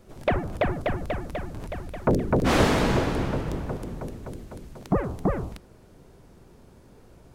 Noise & FM Hit
Modular Recording Of a Doepfer 9U Modular Synth
Noise -> Vactrol LoPass Gate
FM -> Vactrol Lopas Gate
Sequenced and controled by semi Random sequencer
Spring Reverb
Bell, Burst, doepfer, FM, modular, Noise, noodle, spring-reverb, Synth, Synthetic, Synthetizer, west-coast-synthesis